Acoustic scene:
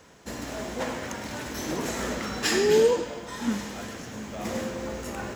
restaurant